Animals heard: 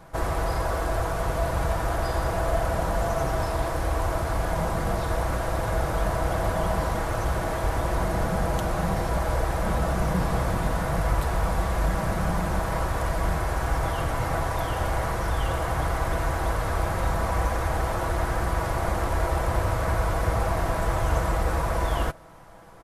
Northern Cardinal